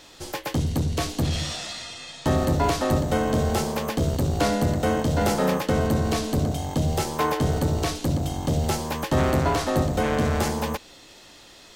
Dark Jazz Pattern
korgGadget, diminish, C, 140bpm